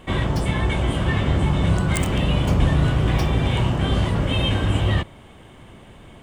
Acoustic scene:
bus